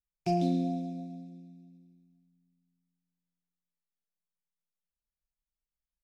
Generic unspecific arftificial sound effect that can be used in games to indicate something finished or a message was received